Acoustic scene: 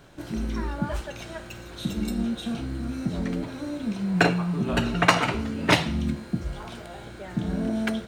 crowded indoor